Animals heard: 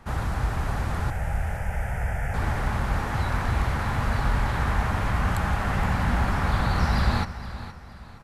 Common Yellowthroat